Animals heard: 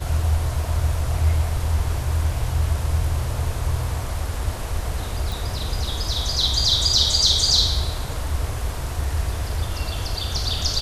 Ovenbird